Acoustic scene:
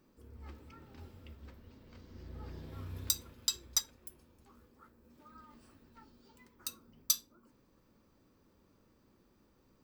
kitchen